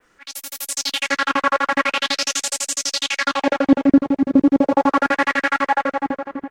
26 ca dnb layers
These are 175 bpm synth layers background music could be brought forward in your mix and used as a synth lead could be used with drum and bass.
fx, drum, techno, layers, samples, sound, rave, edm, club, sample, bass, dub-step, drop, electro, multi, lead, tech, background, glitch-hop, loop, effect, dance, trance, electronic, synth, house, layer